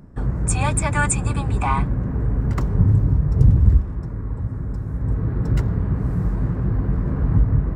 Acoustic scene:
car